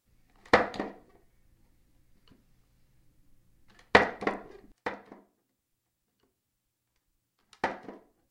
Chair Falling
A wooden table chair being moved and dropped from varying heights and angles.
over, wood, falling, knocked, chair